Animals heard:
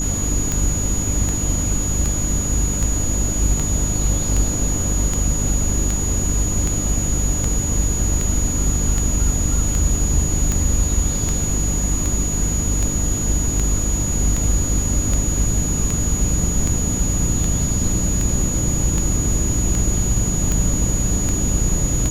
Golden-crowned Kinglet, Magnolia Warbler